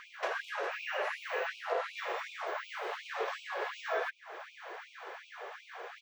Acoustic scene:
cafe